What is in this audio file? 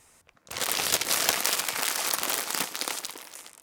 Closing a Bag of Chips
Chip, Bag, Closing